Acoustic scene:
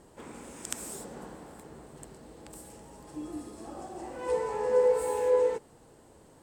subway station